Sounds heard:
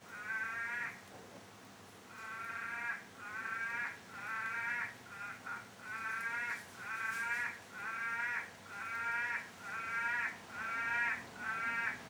rain, frog, water, wild animals, animal